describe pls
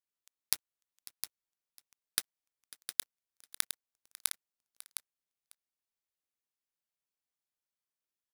Lighter Strike
Sound of lighter being struck.